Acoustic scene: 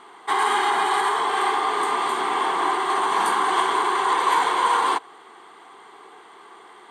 subway